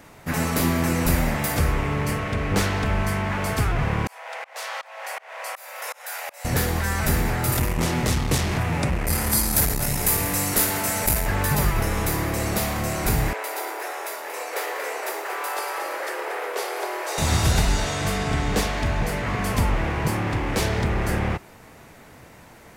A short clip/loop from one of my original compositions.